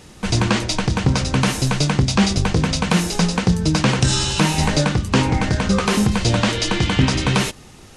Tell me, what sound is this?
side stepping
a small bit of a song that i made that i think sounds cool with beat programed on reasons redrum with phased piano and strings.